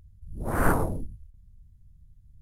SFX WOOSH 002
Some kind of (transitional) whooshing sound effect. Could be used e.g. in documentaries for illustrating transitions between different shots, or in games/interactive presentations for the same purpose.
sfx, soundeffect, switching